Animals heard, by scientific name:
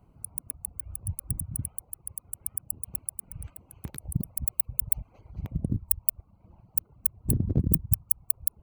Decticus albifrons